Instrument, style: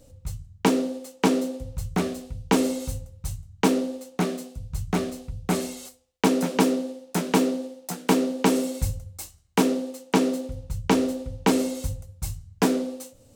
drum kit, funk